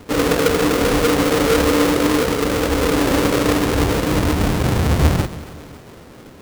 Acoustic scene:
subway